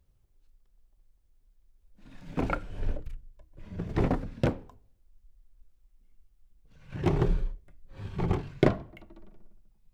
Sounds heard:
drawer open or close, domestic sounds and home sounds